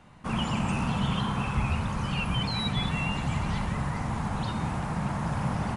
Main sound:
singing